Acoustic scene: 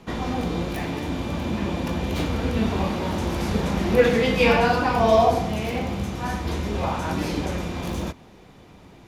cafe